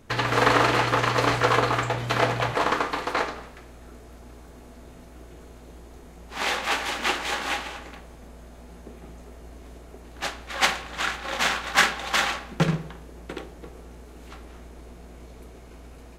Motel 6 Ice Maker Machine
We went to Motel 6 in Chedar City and there was one sound that bothered me the whole night long and it was a vending machine right next door to our room and people came all night long to get drinks and Ice out of the ice crushing machine!
On one hand, yes I couldn't sleep but on the other hand is it a great sound effect.
Device: Zoom H6
POWER, MOTOR, vending, machinery, machine, COMPRESSOR, hum, icemaker, mechanical, cubes, ice, Sounds